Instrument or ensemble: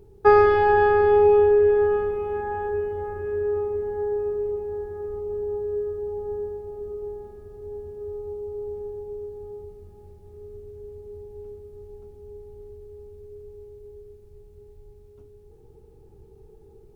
grand piano